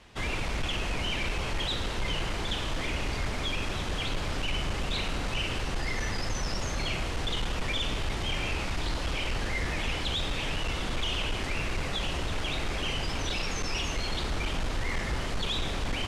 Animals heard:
American Robin, Hermit Warbler